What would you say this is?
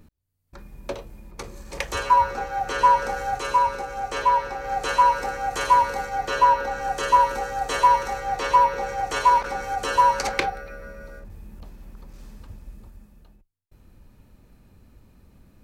Käkikello lyö 12 nopeasti. Sekä kukkumiset että kellonlyönnit samanaikaisesti.
Paikka/Place: Suomi / Finland
Aika/Date: 1957